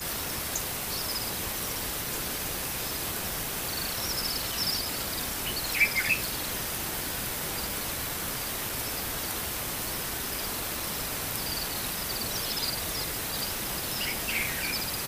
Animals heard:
Common Bulbul, Little Swift